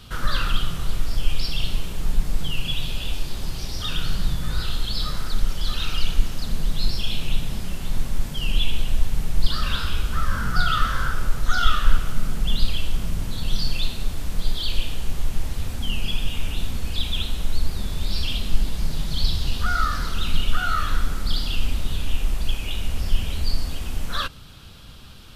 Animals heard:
American Crow, Eastern Wood pewee, Ovenbird, Red-eyed Vireo